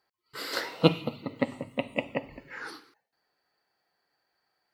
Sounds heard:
laughter, human voice